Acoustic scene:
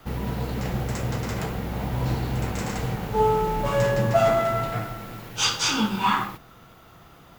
elevator